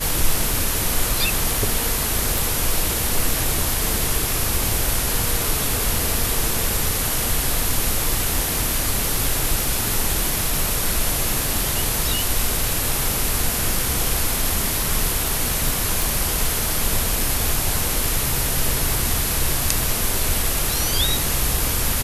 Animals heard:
Hawaii Amakihi